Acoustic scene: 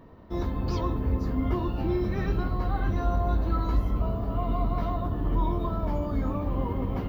car